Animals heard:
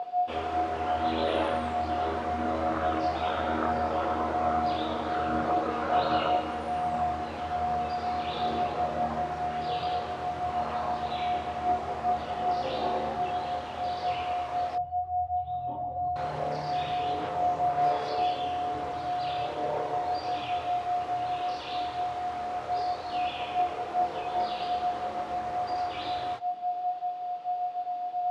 Red-eyed Vireo, unidentified bird